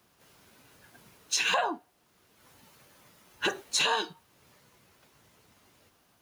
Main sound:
sneeze